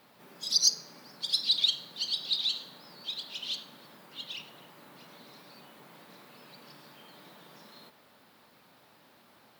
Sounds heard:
bird, wild animals, animal